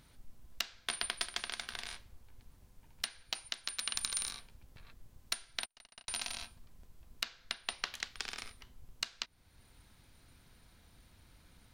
.30 Shell Bouncing
Dropping a .30 Carbine shell from about 5 cm onto a wooden desk. Recorded with audactiy
dropping, casing, shell, 30-caliber, 30, bouncing, bullet